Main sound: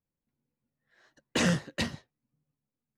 cough